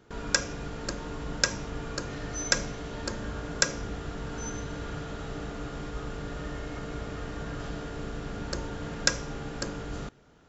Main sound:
valve